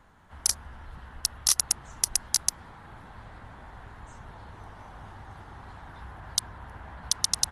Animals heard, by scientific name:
Magicicada septendecula